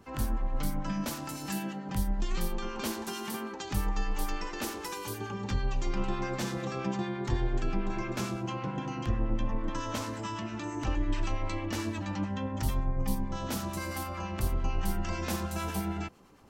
Happy Mellow 1 Loop
All the music on these tracks was written by me. All instruments were played by me as well. All you have to to is loop them and you'll have a great base rhythm for your projects or to just jam with. That's why I create these types of loops; they help me create full finished compositions. If you would like to check out my original music it is available here:
The-Road-to-Oblivion-2
Audio, Beats, Blues, Classical, Clips, Country, Dub, Dubstep, EDM, Electro, Guitar, House, Jam, Keyboards, Music, Original, Rap, Rock, Synth, Techno, Traxis